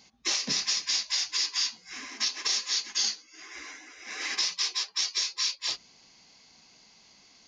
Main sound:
sniff